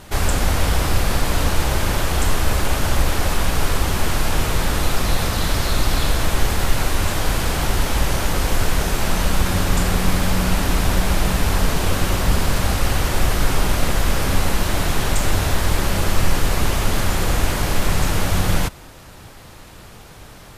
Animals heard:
Ovenbird